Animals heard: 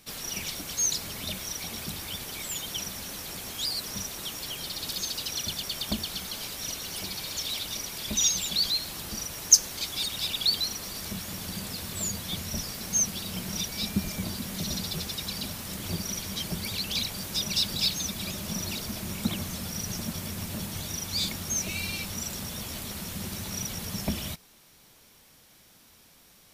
Mariqua Sunbird, Scarlet-chested Sunbird, Superb Starling